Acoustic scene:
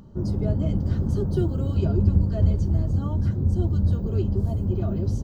car